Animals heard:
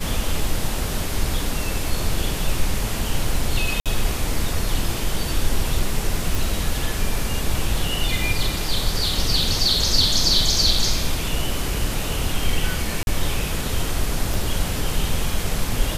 Black-throated Green Warbler, Ovenbird, Red-eyed Vireo, Wood Thrush